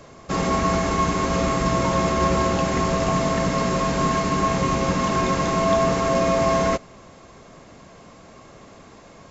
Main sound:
pump